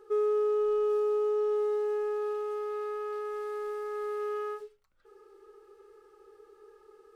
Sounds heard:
wind instrument and woodwind instrument, musical instrument, music